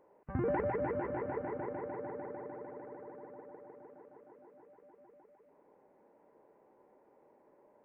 Delayed guitar harmonics
analog, bloop, delay, guitar, loop